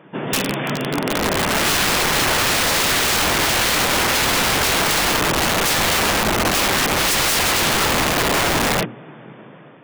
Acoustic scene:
crowded indoor